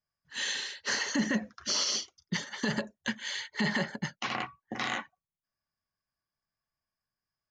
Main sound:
laughter